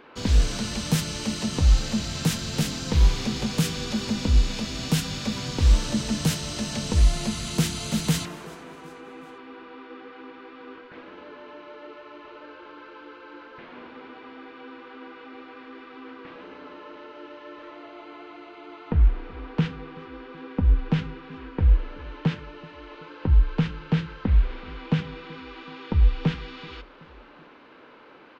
Steamy Beat
steamy, lofi, beat, percs, groovy, percussion-loop, garbage, beats, drum-loop, quantized, rubbish, lo-fi